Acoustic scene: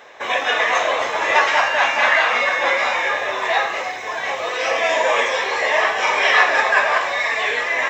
crowded indoor